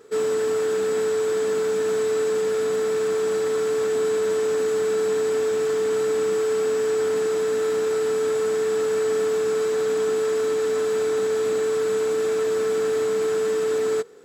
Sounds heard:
vacuum cleaner